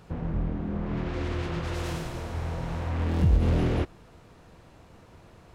cyberpunk drones
Absolute dread and agony in audio form produced with vcv rack.
part of a series of concept track series called "bad sector"
ambience, ambient, anxious, atmosphere, background, cinematic, creepy, cyberpunk, dark, dread, drone, drones, film, futuristic, game, gritty, horror, music, noise, pulsating, sci-fi, sinister, soundscape, suspense, synth, terrifying, terror, thrill